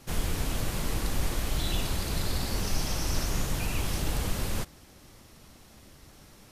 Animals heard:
Black-throated Blue Warbler, Red-eyed Vireo